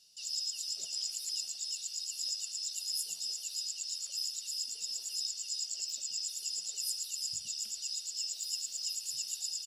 Thailand jungle night crickets +water knocks boat hull1
Thailand jungle night crickets +water knocks boat hull
water, night, boat, field-recording, crickets, Thailand